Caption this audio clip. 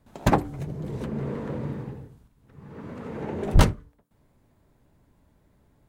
16 - Sliding door - opening and closing
Close perspective, inside
CZ, Czech, Pansk, Panska